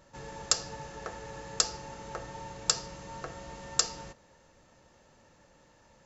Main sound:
valve